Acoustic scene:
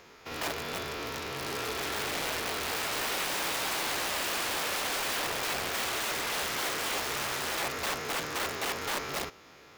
kitchen